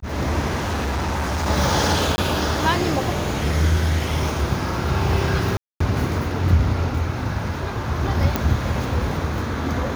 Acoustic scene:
street